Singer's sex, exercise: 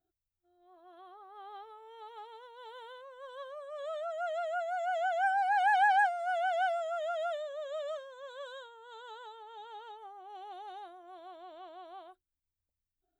female, scales